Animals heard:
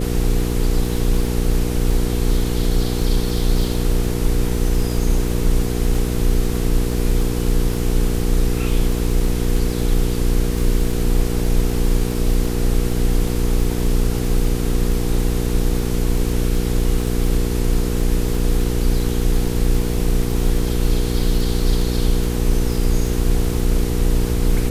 Black-throated Green Warbler, Blue-headed Vireo, Ovenbird, Purple Finch, Red Squirrel